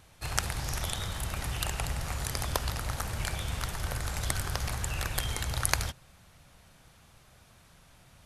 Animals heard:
Gray Catbird